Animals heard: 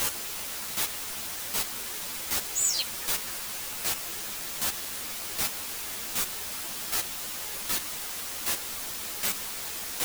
American Robin, Hermit Thrush, unidentified bird